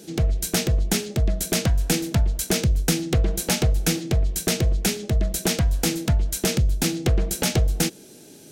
Just a groove with some hand-drums in the mix.